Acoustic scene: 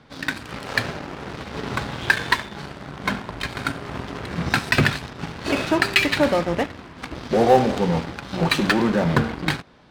restaurant